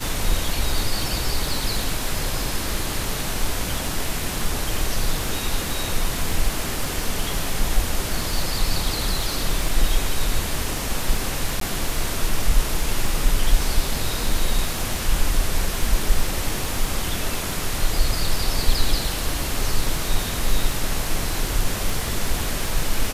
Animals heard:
Mountain Chickadee, Yellow-rumped Warbler